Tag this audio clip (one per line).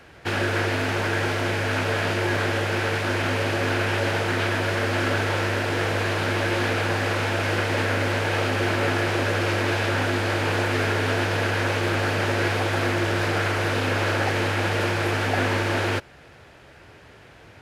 cycle
machine
rinse
soap
wash
washing
washing-machine
water